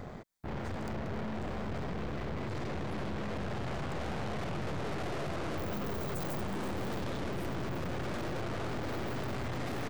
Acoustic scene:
street